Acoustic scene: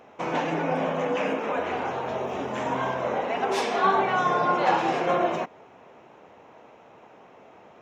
cafe